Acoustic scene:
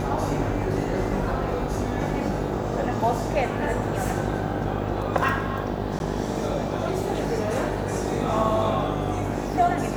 cafe